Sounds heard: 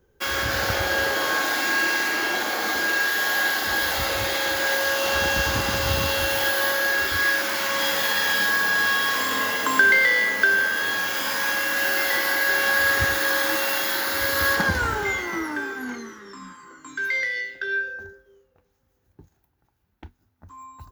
footsteps, phone ringing, vacuum cleaner